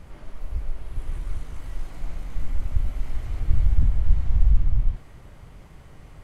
street sound
A stereo ambience recorded from the street.
ambience, field-recording, noise, stereo